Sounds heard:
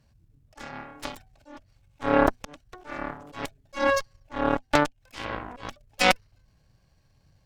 plucked string instrument, musical instrument, music